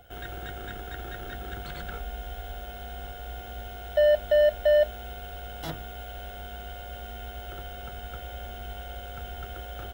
A recording of an amstrad PC1512 SD start up.
computer, startup